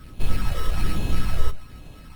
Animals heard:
Ovenbird